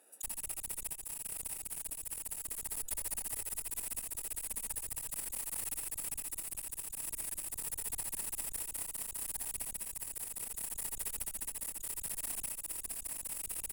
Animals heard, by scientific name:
Liara magna